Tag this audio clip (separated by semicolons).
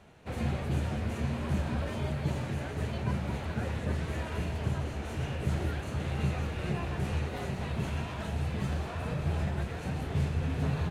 ambiental; batucada; calle; chile; comerciante; crowd; educacion; exterior; gente; marcha; nacional; paro; people; protest; protesta; santiago; street; strike; voces